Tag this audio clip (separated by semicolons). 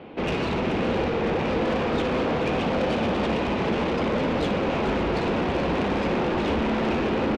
ambient; ambiente; birds; burburinho; buzz; carros; cars; cidade; city; day; dia; field-recording; moto; motorcycle; noise; passaros; rua; ruido; street; traffic